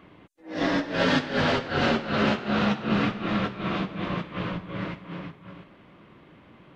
UFO Slowdown
A UFO slows down... A Sci-Fi sound effect. Perfect for app games and film design. Sony PCM-M10 recorder, Sonar X1 software.